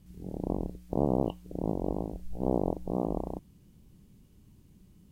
Contact mic edge rubbed against ribbed rubber back texture of a Motorola Moto X.